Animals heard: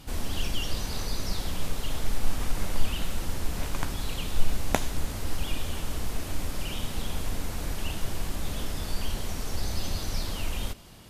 Chestnut-sided Warbler, Red-eyed Vireo